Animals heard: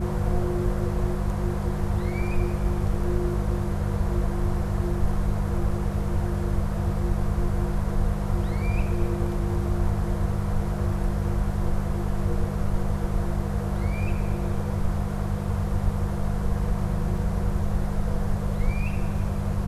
Great Crested Flycatcher